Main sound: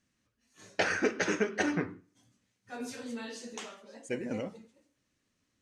cough